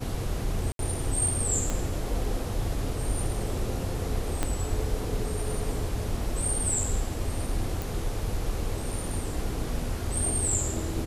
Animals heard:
unidentified bird